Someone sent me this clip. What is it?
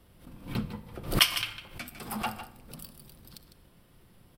did a shotgun shell just hit the floor
It sounds like a shell hit the floor of my room.
ammo, clink, echo, gun, metal, rack, resonance, shell, shotgun